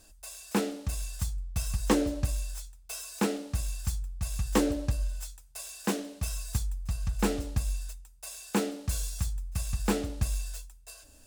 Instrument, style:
drum kit, hiphop